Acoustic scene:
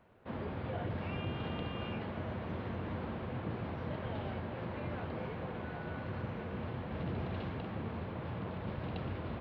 bus